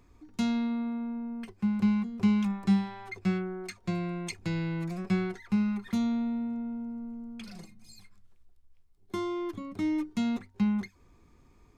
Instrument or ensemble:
acoustic guitar